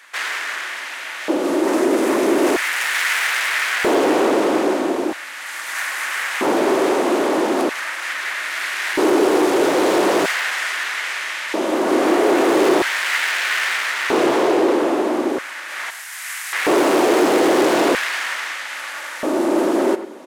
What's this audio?
Soft waves breaking on a sandy beach. Recorded at Punta Arena, Baja California, Mexico. Shure Wl183 mics into Fel preamp and Olympus LS10 recorder.